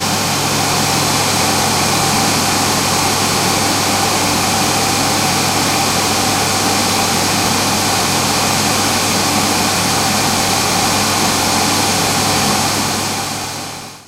The sound produced by a hands dryer
This sound was recorded at the Campus of Poblenou of the Pompeu Fabra University, in the area of Tallers in men bathroom, corridor A .It was recorded between 14:00-14:20 with a Zoom H2 recorder. The sound consist in a noisy, continuous and high frequency sound produced by the air generated in the dryer.
campus-upf, air, UPF-CS12, hands, dryer, bathroom, bath, noise